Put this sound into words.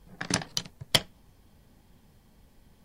I recorded a lock while it locked up.
lock, switch